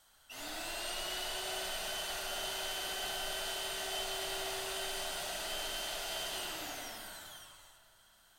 BEAT10MT
A sample of my Sunbeam Beatermix Pro 320 Watt electric beater at high speed setting #5. Recorded on 2 tracks in "The Closet" using a Rode NT1A and a Rode NT3 mic, mixed to stereo and processed through a multi band limiter.
electric, beater, appliance, kitchen